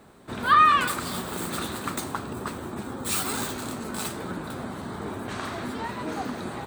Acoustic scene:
park